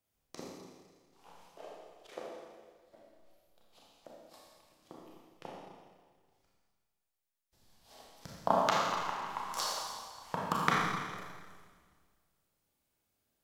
concrete 09d highheels onoff
Putting high heels on/off on concrete. Recorded with a ZOOM H2 in a basement of a house, normalized with Audacity.
footstep, footsteps, step, steps